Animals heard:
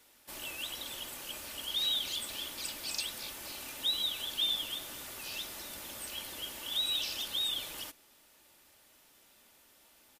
Red-backed Scrub-Robin